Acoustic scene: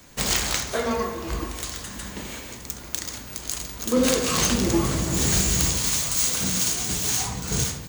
elevator